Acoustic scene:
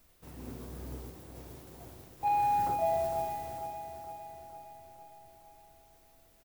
elevator